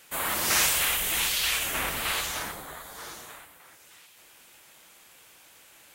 Pururupunpun Ambient Sound
An ambient sound.
Ambient, Cinematic, Dance, FX, Psychedelic, Psytrance